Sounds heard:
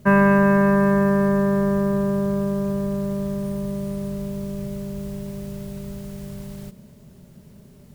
acoustic guitar, guitar, plucked string instrument, musical instrument, music